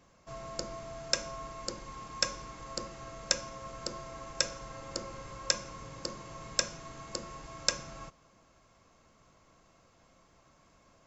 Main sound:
valve